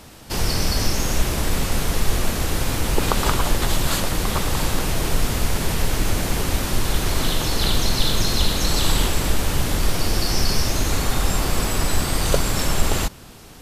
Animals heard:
Golden-crowned Kinglet, Northern Parula, Ovenbird, Winter Wren